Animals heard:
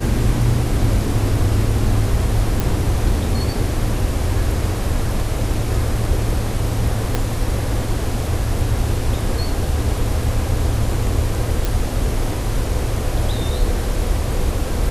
Eastern Wood-Pewee